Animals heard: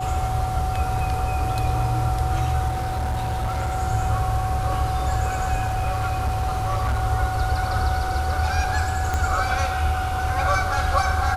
Black-capped Chickadee, Canada Goose, Swamp Sparrow, Tufted Titmouse